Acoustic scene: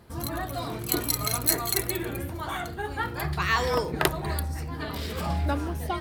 crowded indoor